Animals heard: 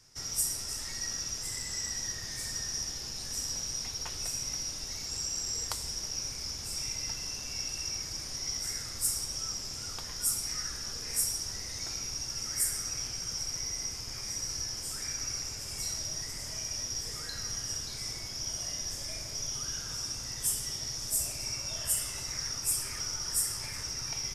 Black-faced Antthrush, Collared Trogon, Gray Antbird, Hauxwell's Thrush, Long-winged Antwren, Plumbeous Pigeon, Screaming Piha, Thrush-like Wren, unidentified bird